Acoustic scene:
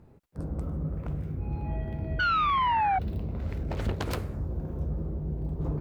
elevator